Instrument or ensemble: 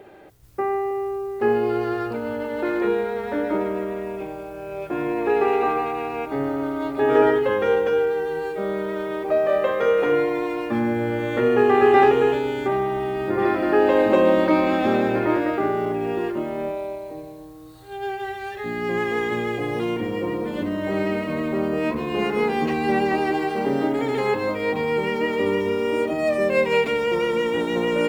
accompanied violin